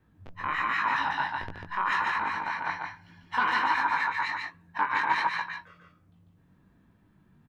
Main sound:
laughter